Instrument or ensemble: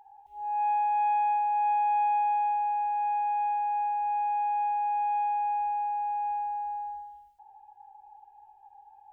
alto saxophone